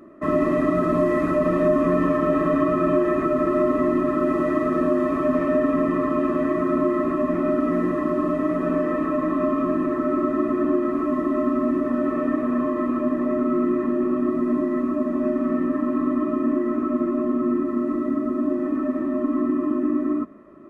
eerie sound
Eerie long evolving pad.
After all this transformations, it still has something "industrial" in it...
eerie, drone, industrial, long, evolving